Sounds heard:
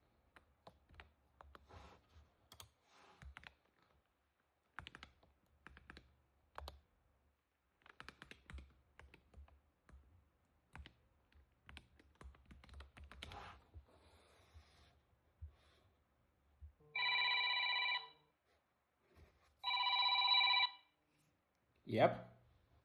keyboard typing, phone ringing